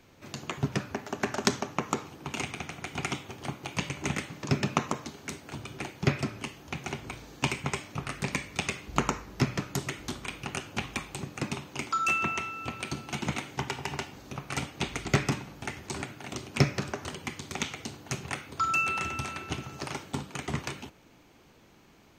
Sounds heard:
keyboard typing, phone ringing